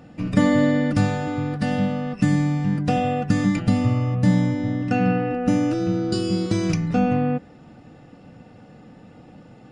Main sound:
guitar